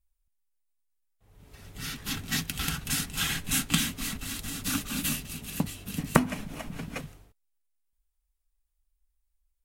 Sound of household chores.
CZ, household, Czech, Panska, Pansk, chores